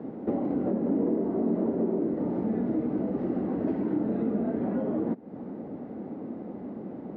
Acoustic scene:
crowded indoor